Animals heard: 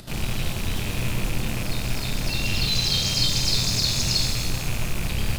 Hermit Thrush, Ovenbird, Red-eyed Vireo